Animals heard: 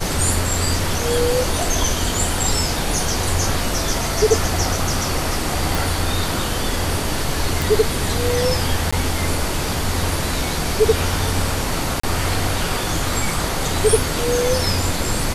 Andean Motmot, White-tipped Dove, unidentified bird